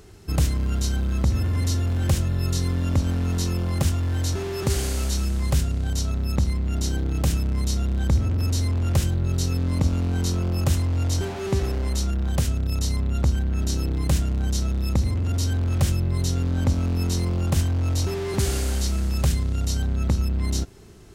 Cool Drum And Synth Loop
groovy, music, synth, percussion-loop, electro, moog, song, rhythmic, drum-loop, ambient, loop, cinematic, free, commercial, synth-loop, film, korg, movie, repetitive, electronic, garbage